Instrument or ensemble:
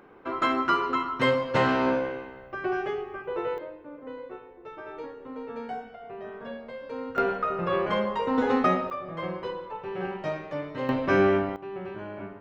solo piano